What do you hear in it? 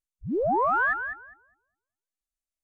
zoom up 2 (slower delay)
A brief rising tone with added delay. This is the second version of this effect, with a slower delay speed. A very "Astroboy"-esque style effect.
zoom, sci-fi, delay, warp, space, science-fiction, echo